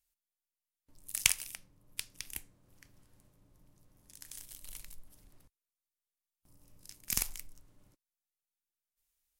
MrM CeleryBreaking
Recorded celery snapping in wooden sauna for use as foley broken bones sound. Edited with Audacity. Recorded on shock-mounted Zoom H1 mic, record level 62, autogain OFF, Gain low.